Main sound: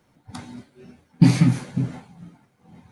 laughter